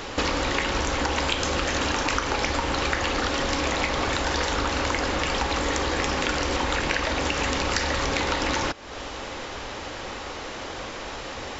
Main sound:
pump